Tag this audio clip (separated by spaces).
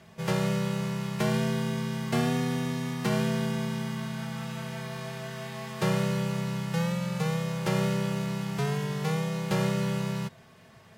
130bpm melody music pixel song